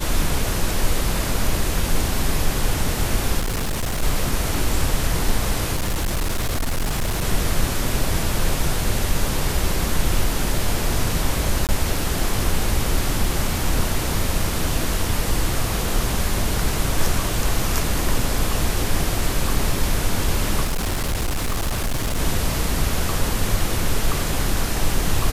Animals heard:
Eastern Chipmunk